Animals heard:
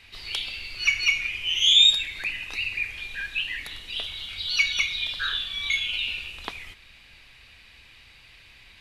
Hawaii Amakihi, Iiwi, Red-billed Leiothrix